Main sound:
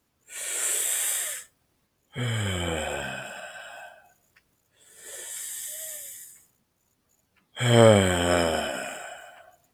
sigh